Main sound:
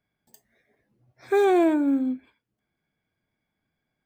sigh